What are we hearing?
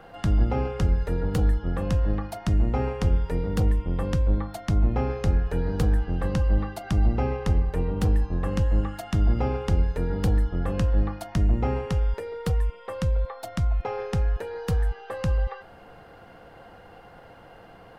Tentacle Wedding
This one is from alien wedding i was on yesterday, lots on tentacles and hot toddy
alien, astro, cosmos, dream, edm, effect, fun, future, groovy, idm, laser, movie, music, science, sci-fi, soundtrack, space, spaceship, tension, wedding, weird